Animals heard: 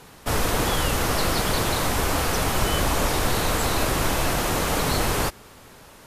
Mountain Chickadee